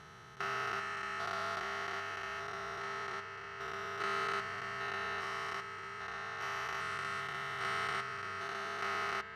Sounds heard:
clock, mechanisms